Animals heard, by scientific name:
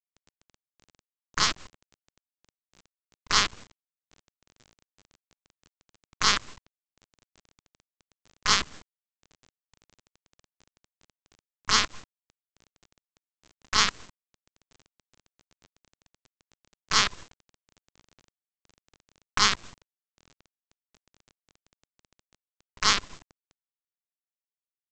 Poecilimon thessalicus